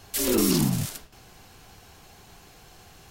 Connum's Electric_sparks and wildweasel's DSGETPOW join forces! :D
electric, power-loss, deactivate, robot, shutdown, power-down, crackle